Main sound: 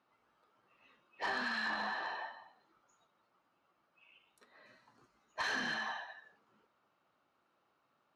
sigh